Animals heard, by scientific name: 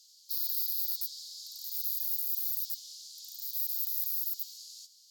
Myopsalta mackinlayi